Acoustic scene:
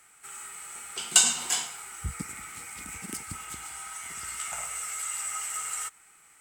restroom